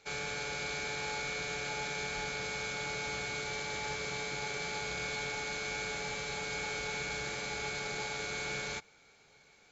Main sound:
pump